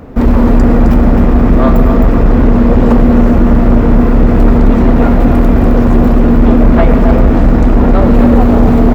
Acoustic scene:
bus